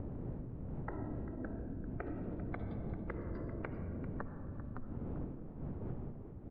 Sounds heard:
walk and footsteps